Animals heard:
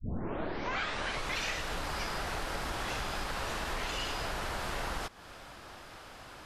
Rufous-capped Warbler